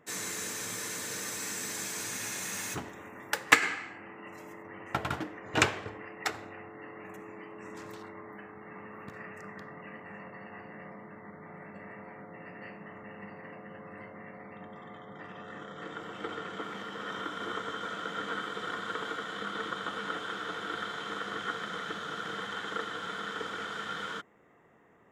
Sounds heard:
coffee machine, running water